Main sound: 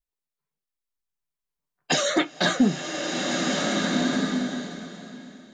cough